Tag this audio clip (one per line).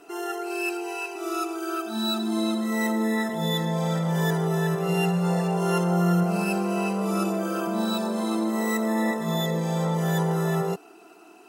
82bpm
ambiance
calm
sad
slow
synthesiser
synthesizer